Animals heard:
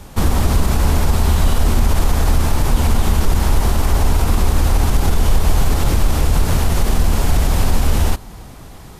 Hermit Thrush